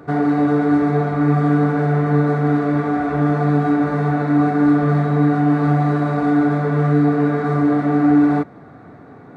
First short pad was generated using custom version of DSK EtherealPadZ 2, with DSK "World Instruments" soundbank loaded. This soundbank contains sounds of various world instruments.
Pad was built from sound of three instruments.
Then generated pad was convoluted on two minutes long white noise stereo signal (independent channels).
Finally, most of residual white noise was filtered out.